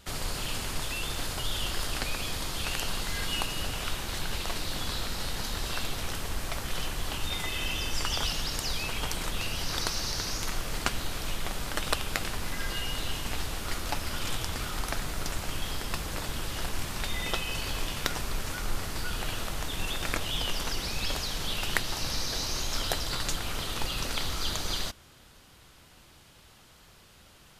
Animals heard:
American Crow, Black-throated Blue Warbler, Chestnut-sided Warbler, Ovenbird, Red-eyed Vireo, Scarlet Tanager, Wood Thrush